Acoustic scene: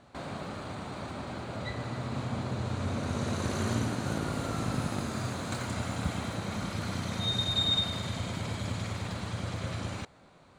street